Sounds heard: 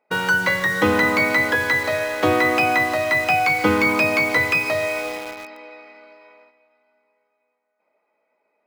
piano, keyboard (musical), musical instrument, music